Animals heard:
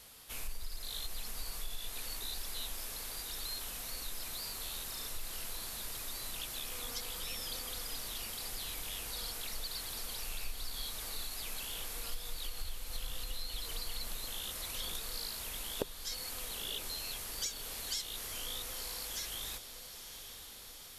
Eurasian Skylark, Hawaii Amakihi